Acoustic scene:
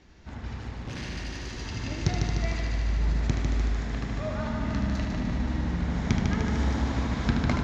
residential area